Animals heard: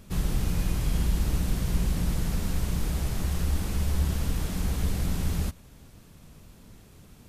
Hermit Thrush